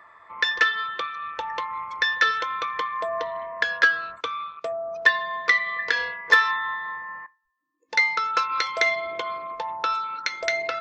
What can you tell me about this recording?
An old music box playing 3 times.
Antique, Bell, Bells, Box, Dial, Music, Ring